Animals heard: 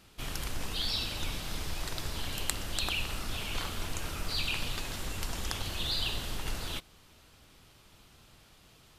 Red-eyed Vireo